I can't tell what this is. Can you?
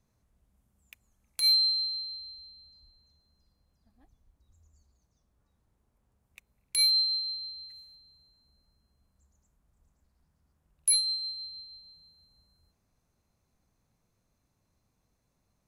Anika's Bycicle Bell
one, fahrrad, Ping, ring, shots, high, loud, ass, atmosphere, outdoor, shit, klingel